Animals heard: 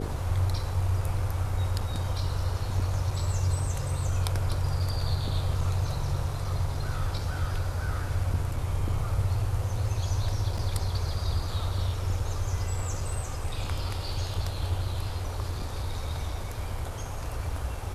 American Crow, American Goldfinch, Blackburnian Warbler, Downy Woodpecker, Red-winged Blackbird, White-breasted Nuthatch